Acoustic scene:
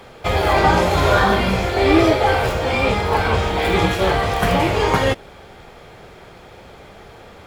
crowded indoor